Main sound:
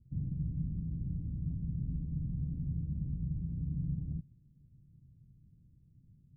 pump